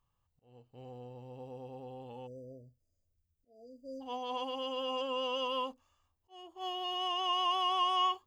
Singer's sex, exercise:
male, long tones